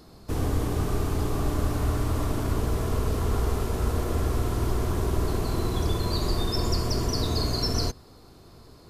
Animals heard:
Winter Wren